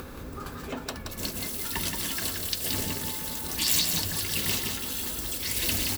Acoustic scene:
kitchen